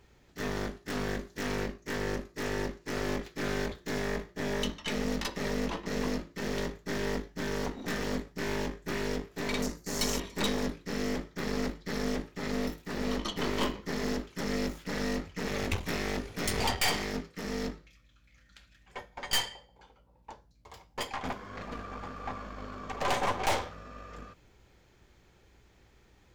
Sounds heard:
coffee machine, cutlery dishes